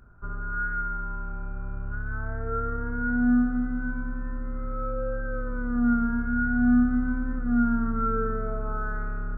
THE DARK FUTURE
Psycho confusion state is a disturbing eerie sample that can be used to accentuate scenes of intense psychological distress.